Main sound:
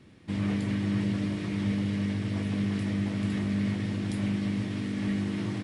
washing machine